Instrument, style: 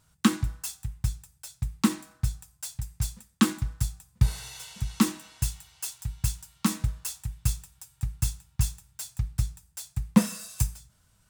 drum kit, hiphop